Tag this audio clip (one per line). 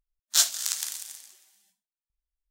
agaxly
cave
crumble
dirt
dust
gravel
litter
scatter